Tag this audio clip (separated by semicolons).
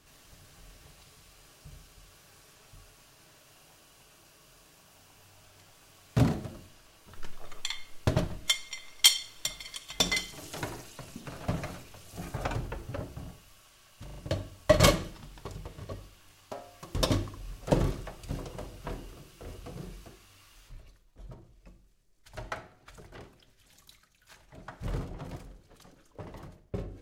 water; up; rinse; washing; dishes; wash; off